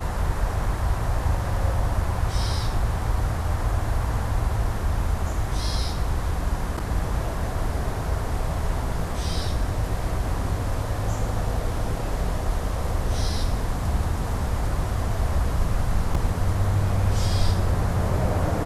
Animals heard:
Gray Catbird